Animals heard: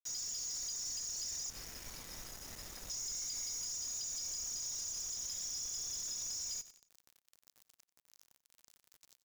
Buff-breasted Wren, Goeldi's Antbird, Hauxwell's Thrush